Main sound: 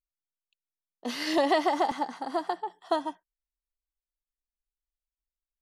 laughter